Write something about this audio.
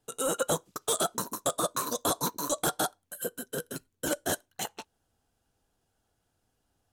A guy getting choked.
choke, choking, cough, male